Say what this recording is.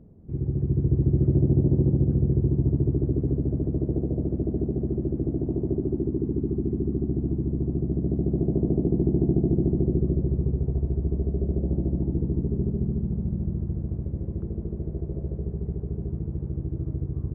Chinook High
A stereo field recording of a Royal Air Force Boeing CH-47 Chinook flying at about 3,000 feet and about 1 kilometre away. Zoom H2 rear on-board mics.
air-force, chinook, field-recording, helicopter, high, military, royal-air-force, stereo, xy